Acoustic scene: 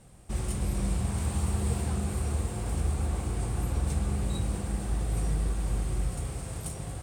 bus